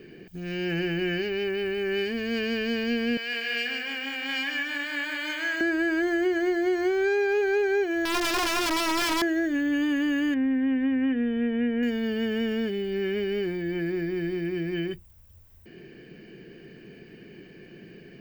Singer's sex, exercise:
male, scales